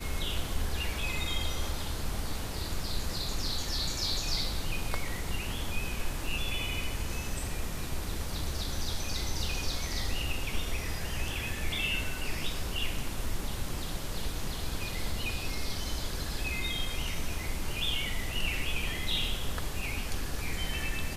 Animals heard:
Black-throated Blue Warbler, Black-throated Green Warbler, Ovenbird, Rose-breasted Grosbeak, Scarlet Tanager, Wood Thrush